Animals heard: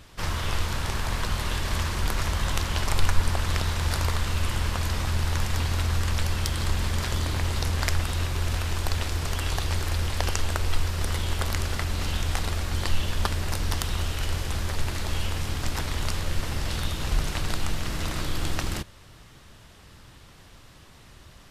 Red-eyed Vireo